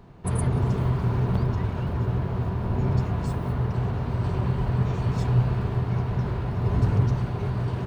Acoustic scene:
car